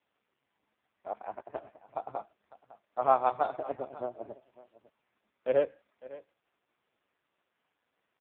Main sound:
laughter